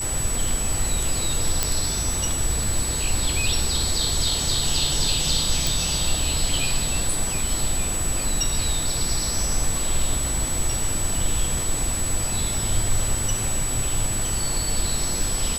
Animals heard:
Black-throated Blue Warbler, Black-throated Green Warbler, Ovenbird, Red-eyed Vireo